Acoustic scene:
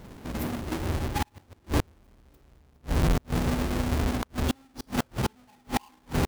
elevator